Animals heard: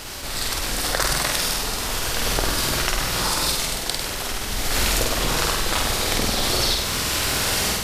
Ovenbird